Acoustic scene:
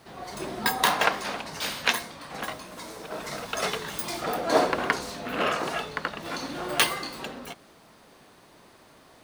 restaurant